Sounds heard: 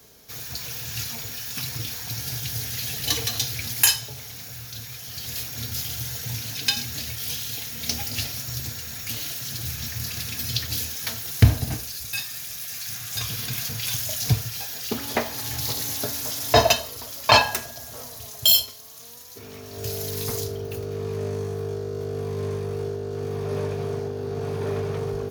coffee machine, cutlery dishes, running water